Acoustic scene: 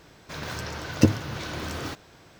residential area